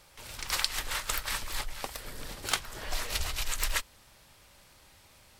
Washing Cloths by hands-1
I washing cloths by my hands.
The recording setup:
AKG C 1000S Microphone → SoundDevices MixPre-D as Audio Interface → Ardour Digial Audio Workstartion to record, edit and export
foley, cloths, water, motion-picture